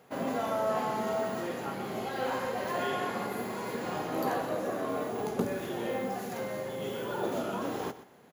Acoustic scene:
cafe